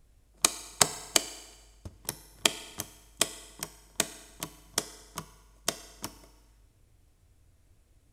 light switch3
Essen, Germany, January2013, SonicSnaps